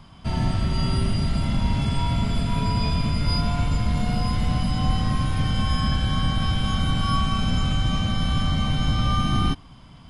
The sound of an Airmoth 948 starting up. It's part of Project Airmoth, an attempt to create the sound of a fictional aircraft, the Airmoth series. Starts with inertia starter, ,engines start and in a bit, it takes off. Made with generated (LabChirp) and real sounds.